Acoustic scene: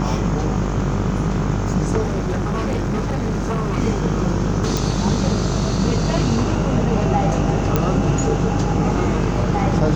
subway